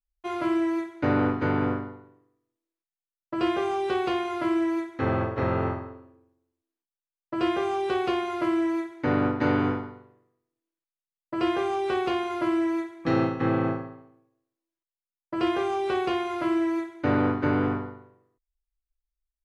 A little detective loop I created with mixcraft.
clues, detective, searching, sneak, sneaky